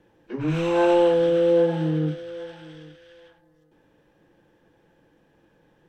Created entirely in cool edit in response to friendly dragon post using my voice a cat and some processing.
cat, dragon, voice, animal, processed